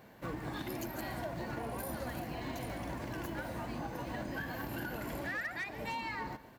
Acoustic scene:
park